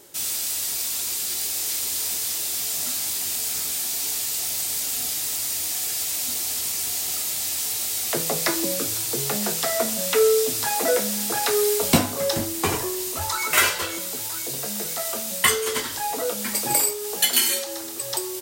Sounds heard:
cutlery dishes, phone ringing, running water